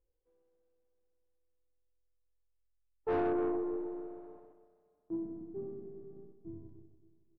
ambienta-soundtrack memorymoon magicair-whawheel live
a mellow piece synthesized with memorymoon, played live (with some touches of modulation wheel) for the 'ambienta' soundtrack.
synth, chill-out, lead, abstract, soundesign, chill, sad, cinematic, synthesizer, relaxing, mellow, chillout, relax, scoring